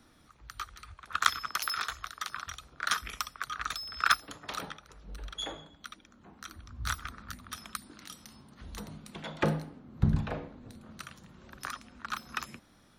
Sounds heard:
door open close, keychain